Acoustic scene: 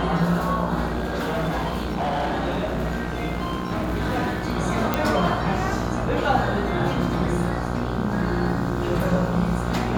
restaurant